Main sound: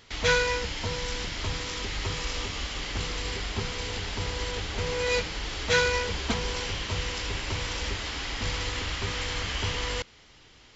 slide rail